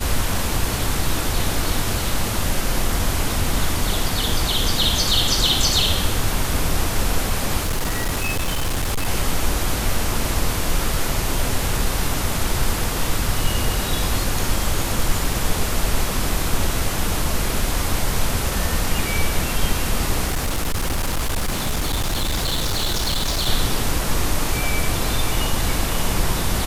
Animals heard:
Hermit Thrush, Ovenbird